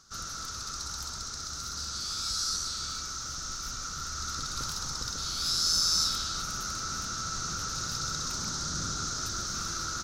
single cicada recorded w condenser
forest, bug, field, cicada